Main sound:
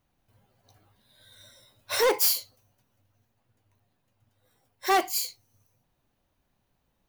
sneeze